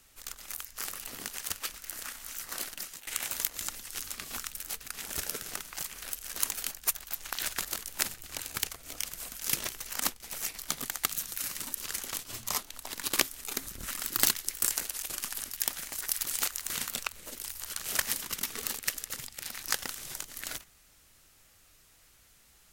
Aluminum Foil Crinkle
Ambient scrunching of aluminum foil. Stereo Tascam DR-05